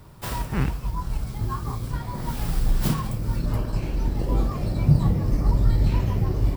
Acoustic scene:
elevator